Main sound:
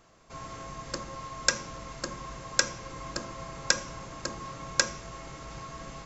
valve